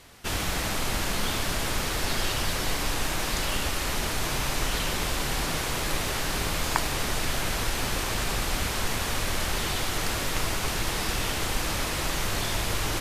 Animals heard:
Red-eyed Vireo